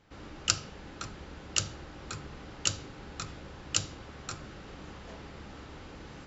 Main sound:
valve